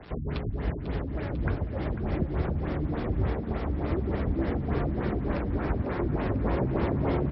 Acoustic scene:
residential area